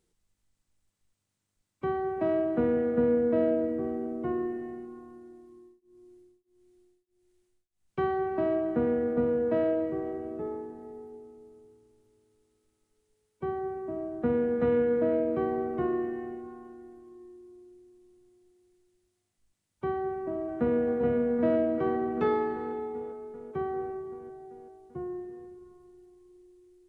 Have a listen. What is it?
mysterious piano
Piano music created for various purposes. Created with a syntheziser and recorded with MagiX studio.